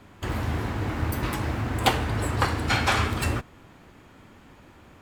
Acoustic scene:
restaurant